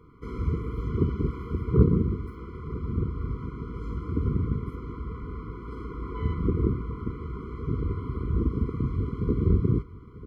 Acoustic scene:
street